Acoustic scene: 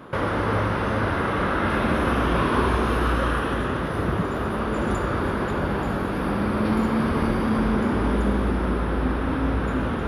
street